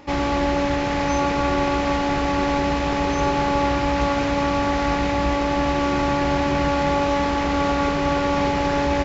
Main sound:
fan